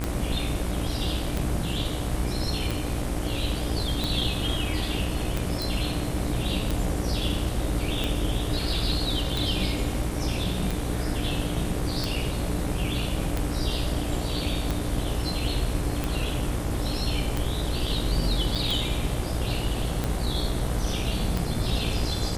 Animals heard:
Ovenbird, Red-eyed Vireo, Veery